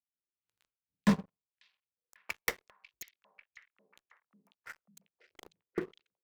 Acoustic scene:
restroom